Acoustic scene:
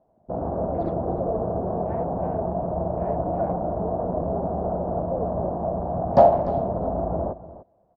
residential area